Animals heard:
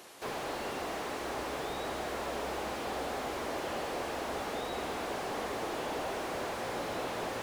Eastern Wood-Pewee